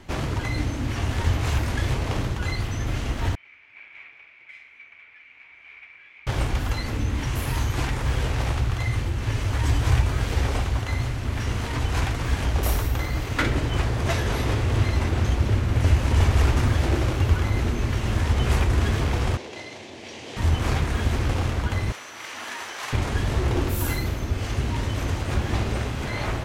sample pack.
The three samples in this series were recorded simultaneously (from
approximately the same position) with three different standard stereo
microphone arrangements: mid-side (mixed into L-R), X-Y cardioid, and
with a Jecklin disk.
The 5'34" recordings capture a long freight train (with a helicopter
flying overhead) passing approximately 10 feet in front of the
microphones (from left to right) in Berkeley, California (USA) on
September 17, 2006.
This recording was made with a Rode NT4 X-Y stereo microphone (with
a Rycote "Windjammer") connected to a Marantz PMD-671 digital
airhorn, diesel, field-recording, freight, helicopter, horn, locomotive, nt4, railroad, rode, train, x-y, xy